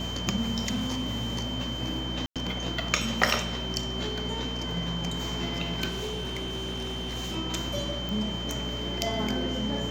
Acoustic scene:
restaurant